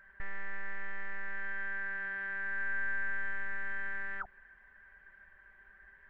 Multisamples created with subsynth using square and triangle waveform.